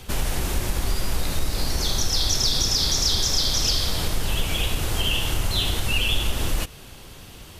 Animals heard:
Eastern Wood pewee, Ovenbird, Red-eyed Vireo, Scarlet Tanager